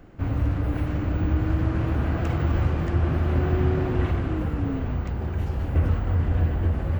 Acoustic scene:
bus